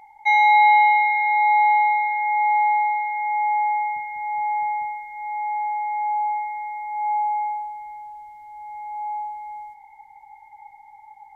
Tibetan Singing Bowls Improv
Percussive and drone sounds made with several Tibetan singing bowls, from the instrument collection of my friend in Kashiwa, Japan.
Recorded with Zoom H2n in MS Stereo.